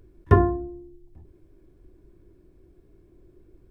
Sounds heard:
bowed string instrument, musical instrument, music